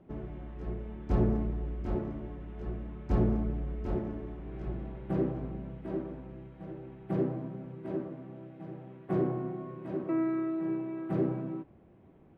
"sad Waltz" piano track and orchestra.
Sounds:Ableton live,kontakt sampler,yamaha piano.
433hz, Ableton, ascending, cinematic, dramatic, film, filmmusic, finale, interlude, intro, kontakt, melancholic, movie, orchestra, orchestral, original, outro, piano, repetition, sad, slow, soundtrack, strings, track, viola, Waltz, yamaha